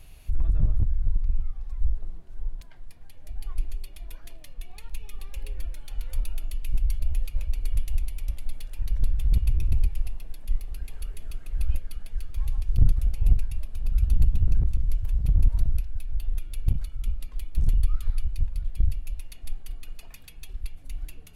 Sonido llantas de bicicleta